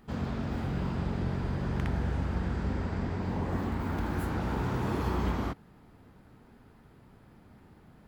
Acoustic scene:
street